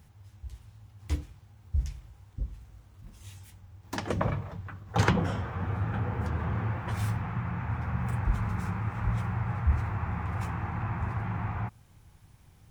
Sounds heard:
footsteps, window open close